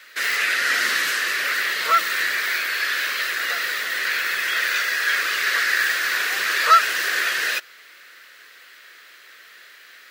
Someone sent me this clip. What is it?
Bowers Marsh SoundScape
Soundscape recorded at Bowers Marsh, Essex, UK in the early afternoon of 24/06/2022. Black-headed gulls can be heard throughout. Other birds include greylag goose, Canada goose and coot, plus some others.
This was a very windy day.
Recorded with a parabolic mic attached to a Zoom F6.
ambient, birds, nature, RSPB